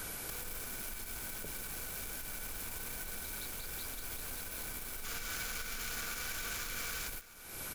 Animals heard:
Hawaii Amakihi